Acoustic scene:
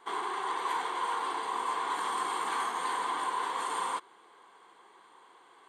subway